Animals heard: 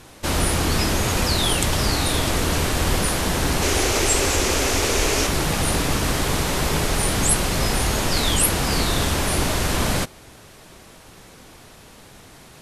Rufous-collared Sparrow